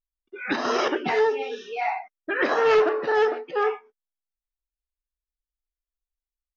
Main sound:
cough